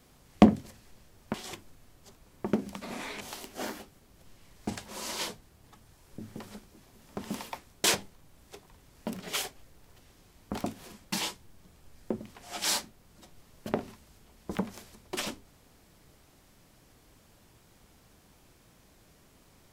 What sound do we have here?
wood 06b ballerinas shuffle
Shuffling on a wooden floor: ballerinas. Recorded with a ZOOM H2 in a basement of a house: a large wooden table placed on a carpet over concrete. Normalized with Audacity.